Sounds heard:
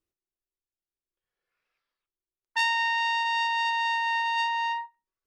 trumpet, brass instrument, musical instrument, music